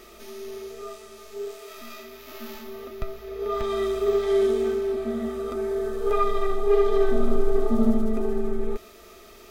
a collection of sinister, granular synthesized sounds, designed to be used in a cinematic way.